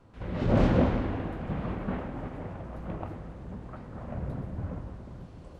storm hit
real storm recorded in stereo this is one separated hit, H4zoom
hit, light, storm